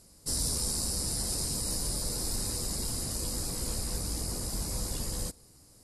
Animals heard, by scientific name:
Neotibicen linnei